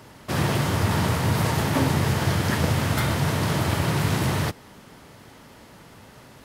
Thunder, Rain, Next to window, -23LUFS
Recorded in Budapest (Hungary) with a Zoom H1.
ambience, atmosphere, distant, drop, field-recording, lightning, music, nature, rain, raindrop, raining, storm, thunder, thunder-storm, thunderstorm, weather, window